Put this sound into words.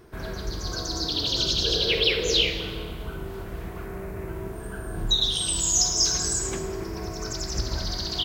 A robin singing from a poplar tree in town. MKH60 microphones into Oade FR2-le.
Field-recording, backyard, spring, robin